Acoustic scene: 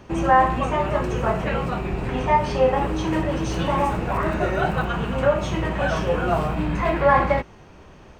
subway